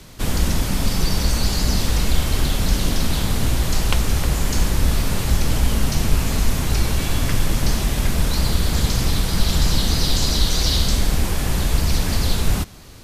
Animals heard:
Chestnut-sided Warbler, Eastern Phoebe, Ovenbird, Wood Thrush